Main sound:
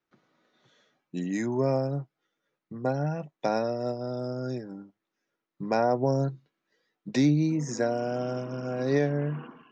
sigh